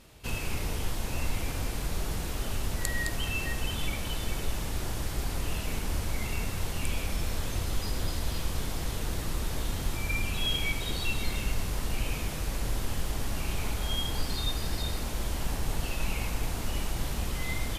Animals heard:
American Robin, Hermit Thrush